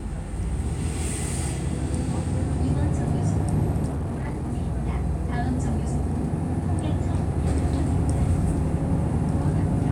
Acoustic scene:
bus